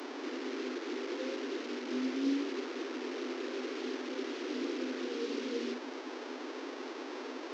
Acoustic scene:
subway